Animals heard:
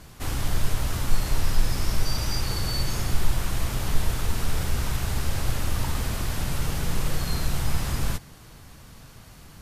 Black-throated Green Warbler, Hermit Thrush